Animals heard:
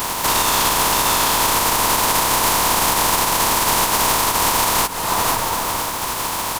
American Crow, Blue Jay